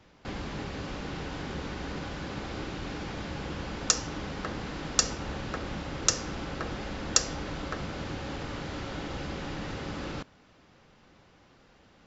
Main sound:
valve